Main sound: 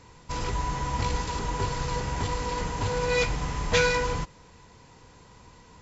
slide rail